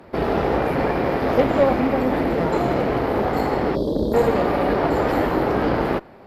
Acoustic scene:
crowded indoor